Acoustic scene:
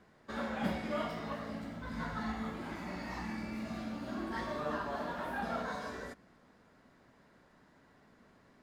crowded indoor